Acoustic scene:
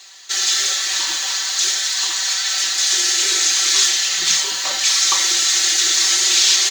restroom